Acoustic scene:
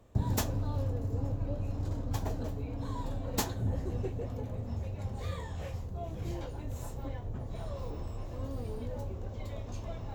bus